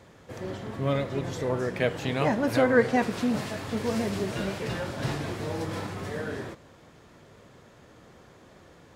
Audio of a barista making a cappuccino from start to finish. Recorded via boom mic in a small coffee shop in Charlotte NC.